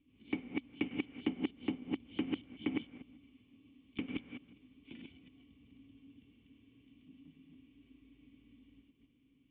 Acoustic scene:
kitchen